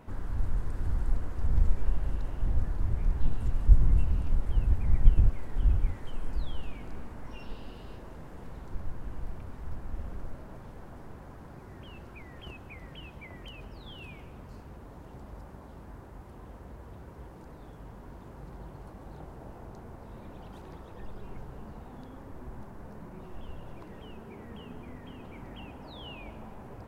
Various birdcalls and bird song, taken at East Rock Park in New Haven, CT on April 30, 2022. Tascam DR-40X, unprocessed.